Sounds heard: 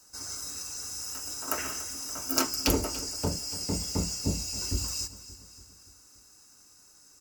running water